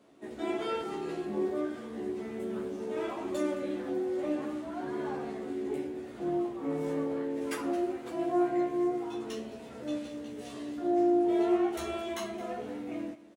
Recorded: February 2022
Location: Fancy Restaurant
Content: Restaurant sounds and ambiance with jazz music in background